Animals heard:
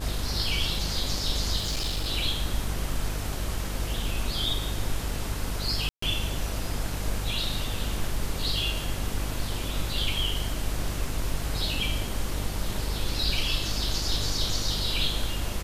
Black-throated Green Warbler, Ovenbird, Red-eyed Vireo